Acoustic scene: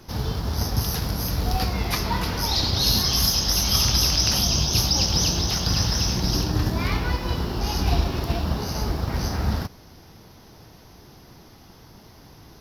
park